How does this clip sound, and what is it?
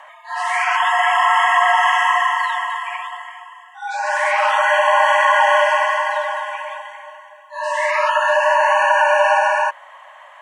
ambient, tense soundscapes and rumbles based on ambient/soundfield microphone recording inside a running train.
ambience, atmosphere, cinematic, dark, eerie, electronic, intro, metro, noise, processed, reverb, rumble, sci-fi, soundscape, strange, subway, theatre, train